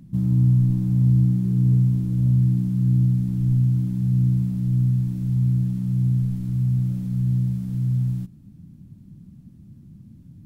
Cymbal Ride Bow 20in
Bowing a 20in ride cymbal up close along the side. Couple of different options within, most having some cool LFEs under the 100 Hz range. Recorded with a Zoom H4n. If you want more options with higher frequencies, check out the 'Cymbal Bow 18in' in the pack.